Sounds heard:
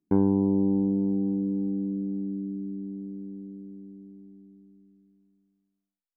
bass guitar, guitar, plucked string instrument, musical instrument, music